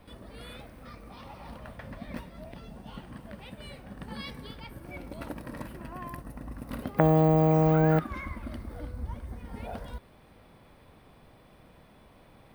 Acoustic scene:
park